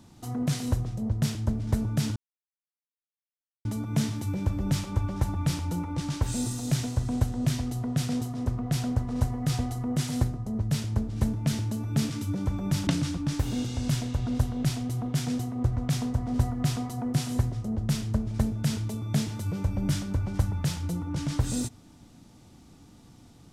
Constellation - Upbeat Spacey Song
A spacey upbeat song with a nice beat. Might be suitable for some sort of action filled part of a video or story. Maybe for a cinematic scene, or a part of a game like an intro or menu. Many possibilities. Enjoy!
beat, drums, fast-paced, rythm, space, spacey, techno, upbeat